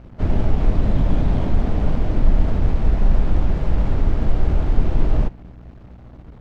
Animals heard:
Purple Finch